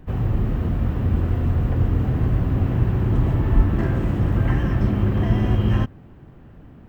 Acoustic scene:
car